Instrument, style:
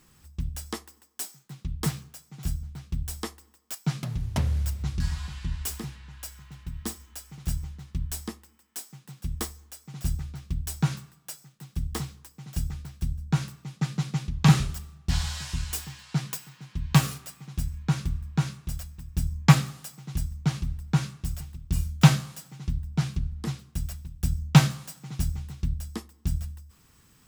drum kit, funk